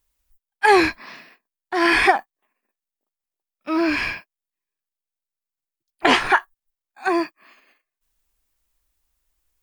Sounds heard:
human voice